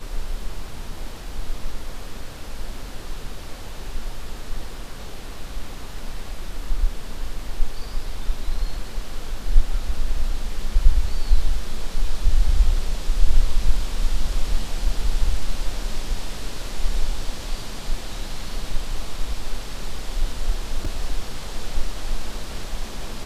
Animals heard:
Eastern Wood pewee